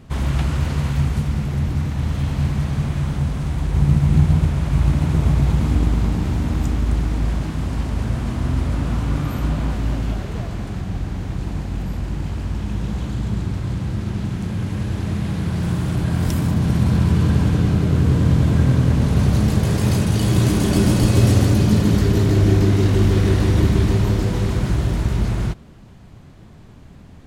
Old cars passing by in a crusing run.